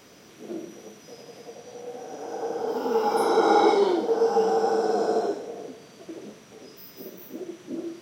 A howler monkey in the forest in Casitas Tenorio, Costa Rica, by the morning.